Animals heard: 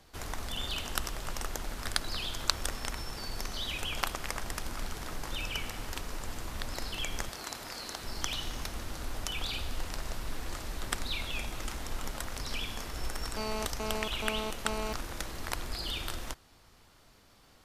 Black-throated Blue Warbler, Black-throated Green Warbler, Red-eyed Vireo